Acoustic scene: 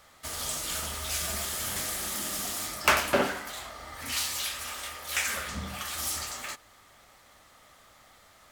restroom